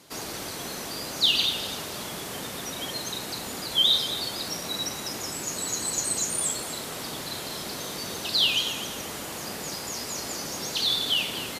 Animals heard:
Blackburnian Warbler, Blue-headed Vireo, Nashville Warbler, Winter Wren